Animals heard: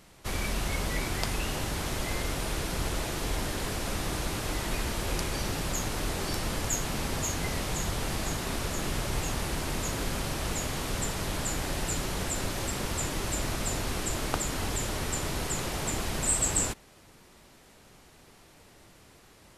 unidentified bird